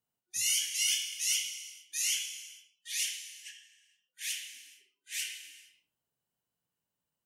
The Colorado Magpie is a cantankerous SOB. They'll steal your food, steal your nest, and they're not shy to tell you about it!